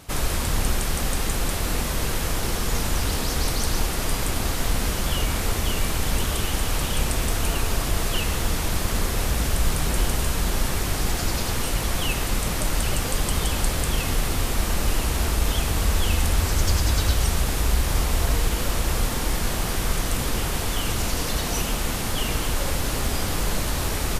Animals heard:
American Robin, Nashville Warbler